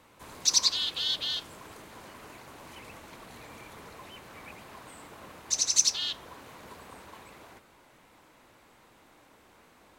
Black Capped Chickadee (Poecile atricapillus). You can also hear the intermittent 'chip' of the Song Sparrow in this recording.
black, capped